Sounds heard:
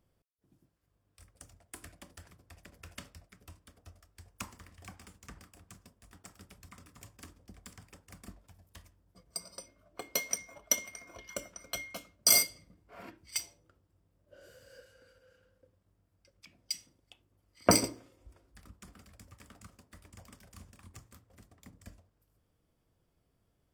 cutlery dishes, keyboard typing